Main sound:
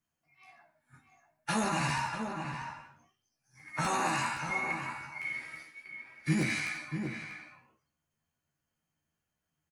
sigh